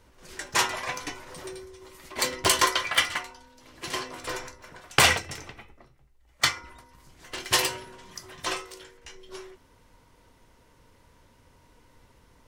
metal dolly moving banging around inside
around, banging, dolly, inside, metal, moving